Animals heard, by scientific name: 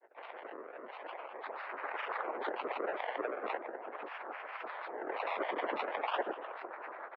Chorthippus biguttulus